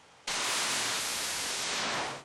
gau-12 equalizer burst 1 no echo
agression, army, attack, canon, fight, military, patrone, pistol, rifle, schuss, shot, sniper, war, weapopn